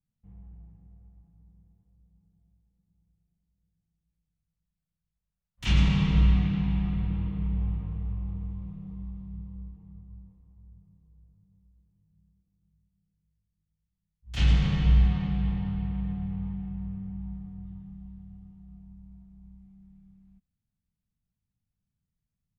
various metal impact sounds I recorded in a playground using piezo mics, with added reverb.
Piezo-> Piezo buffer-> Sony PCM M10.